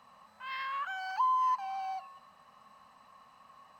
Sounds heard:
bird vocalization and bird call and bird song, singing, bird, wild animals, animal, human voice